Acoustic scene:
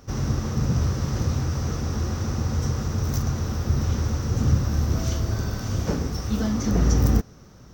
bus